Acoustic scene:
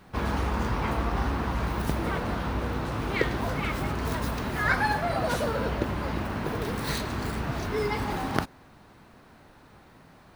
park